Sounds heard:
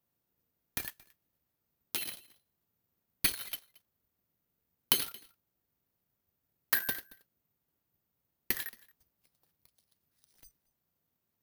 coin (dropping), domestic sounds and home sounds